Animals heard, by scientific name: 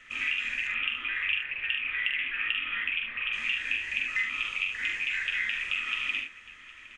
Boana bischoffi, Leptodactylus latrans, Scinax perereca, Sphaenorhynchus surdus